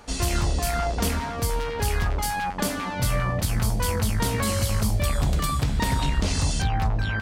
Short but effective original gamer's loop at 150 BPM, Key of D-minor.